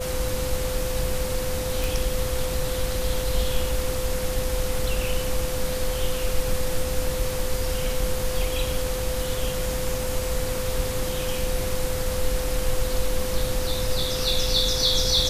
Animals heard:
Ovenbird, Red-eyed Vireo